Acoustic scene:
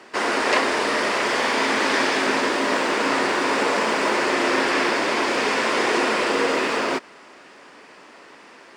street